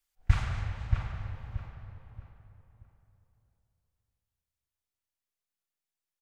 CW Cannon Single1
Recorded at a US Civil War re-enactment, Oregon, USA, 2012. close-by single cannon fire, lightly edited to isolate. Recorded about a football length from the action with a Tascam DR-08.
cannon, cavalry, Civil-War, field-recording, gun